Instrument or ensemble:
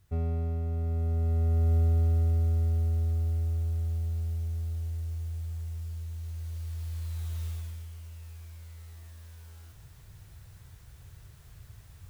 fm piano